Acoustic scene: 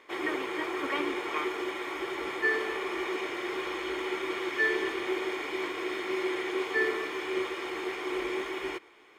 car